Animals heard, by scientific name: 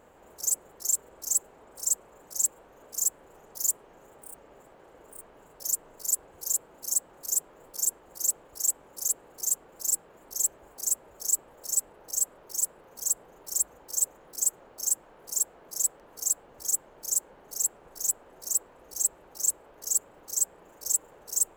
Pholidoptera aptera